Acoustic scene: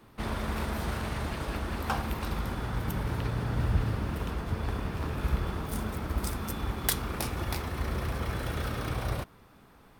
residential area